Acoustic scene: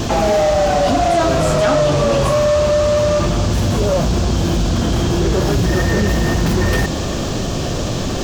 subway